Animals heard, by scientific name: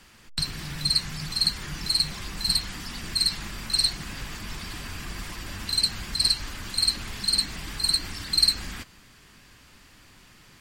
Gryllus campestris